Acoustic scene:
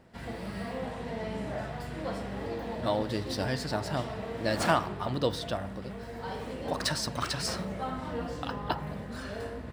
cafe